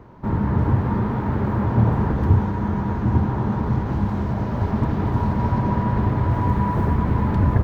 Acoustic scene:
car